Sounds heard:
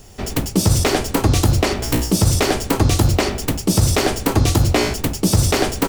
drum, drum kit, percussion, musical instrument, music